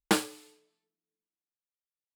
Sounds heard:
snare drum, drum, percussion, musical instrument, music